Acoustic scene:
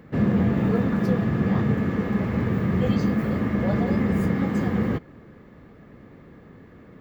subway